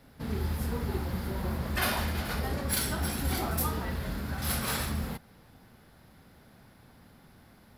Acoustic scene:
restaurant